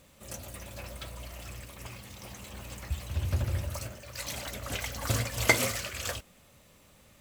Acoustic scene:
kitchen